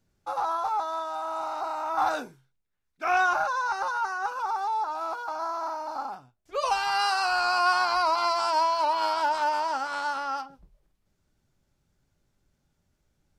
Robin - Scream
Scream of pain, falling or other emotions of a character in a war video game.